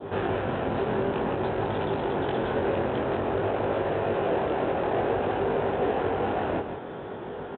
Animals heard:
Song Sparrow